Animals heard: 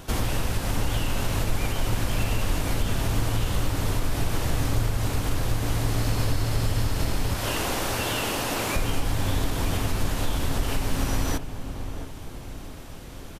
American Robin, Black-throated Green Warbler, Pine Warbler